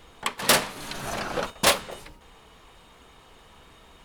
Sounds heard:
printer, mechanisms